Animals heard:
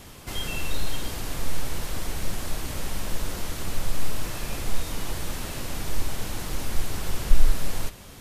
Hermit Thrush